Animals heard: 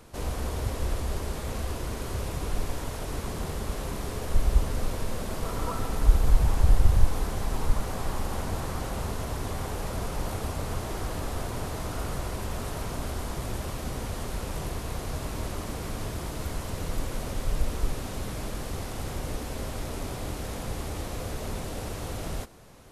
Canada Goose